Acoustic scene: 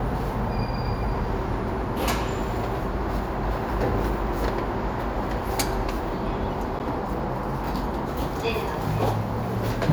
elevator